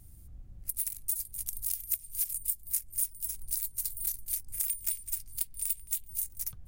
change being rattled
change, trace, yes